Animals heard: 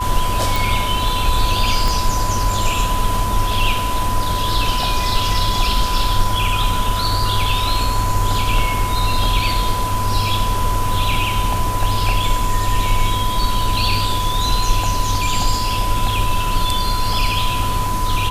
Black-throated Blue Warbler, Blackburnian Warbler, Eastern Wood pewee, Hermit Thrush, Ovenbird, Red-eyed Vireo